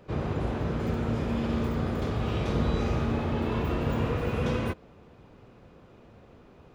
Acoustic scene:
subway station